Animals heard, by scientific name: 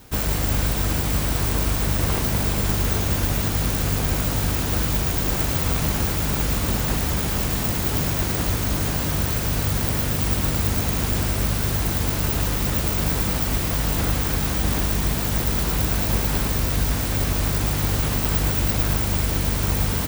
Parnassiana tymphrestos